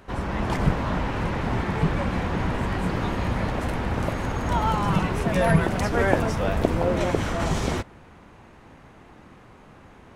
City Ambience Sidewalk Group passes by
A group of people walks by while talking amongst themselves.
city, sidewalk, people